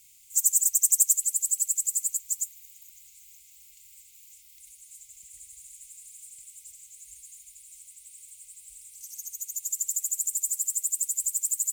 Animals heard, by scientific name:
Pholidoptera littoralis